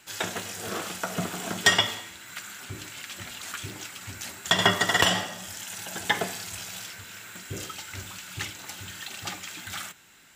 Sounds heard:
cutlery dishes, running water